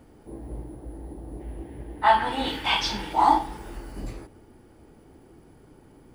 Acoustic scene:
elevator